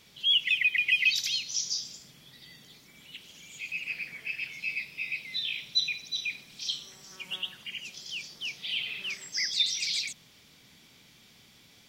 A mix of a number of different birds I recorded during a recent field recording session. I am also in the process of uploading lots of dawn chorus which I recorded in May
Bird-Song, Field-recording, Summers-day